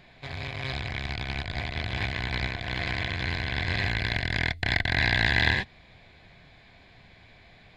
scratch.long.05
daxophone, friction, idiophone, instrument, wood